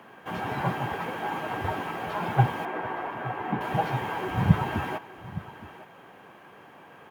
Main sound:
laughter